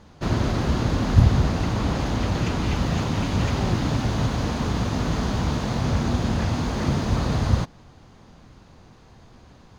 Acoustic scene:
park